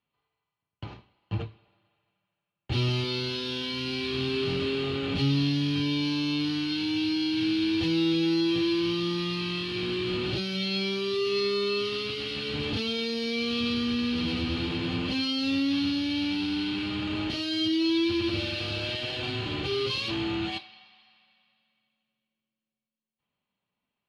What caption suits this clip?
Crear efecto con un slide metallico para guitarra electrica
software, guitarra, PC